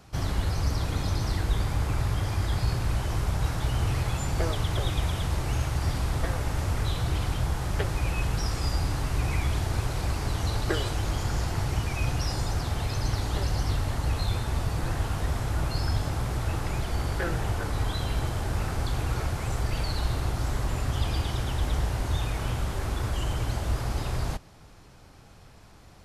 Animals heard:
Common Yellowthroat, Gray Catbird, Song Sparrow